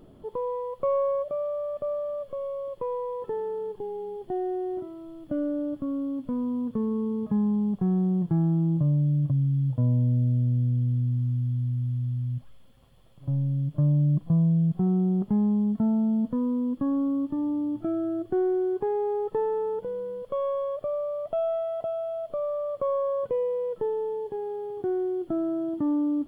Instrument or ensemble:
electric guitar